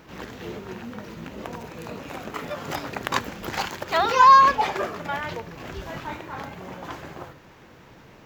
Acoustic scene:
park